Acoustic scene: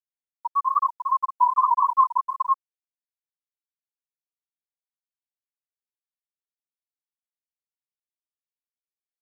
street